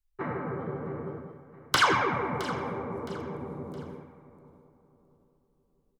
Ben Burtt style retro laser gun blast made from hitting a long fence wire. This recording is unprocessed so you can shape it how you want.
gun, retro, sci-fi, sound-effect